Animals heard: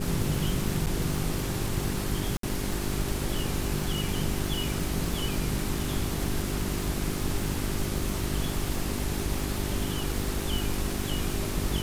American Robin